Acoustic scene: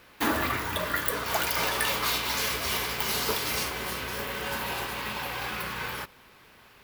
restroom